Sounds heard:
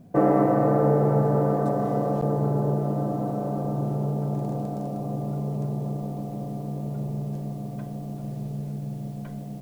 gong, percussion, musical instrument, music